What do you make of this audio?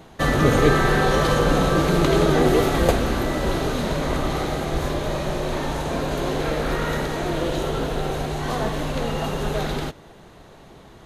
The Sound of the Millennium Clock in the National Museum of Scotland, Edinburgh.
Recorded on a Sharp Mini disc recorder and an Audio Technica ART25 Stereo Mic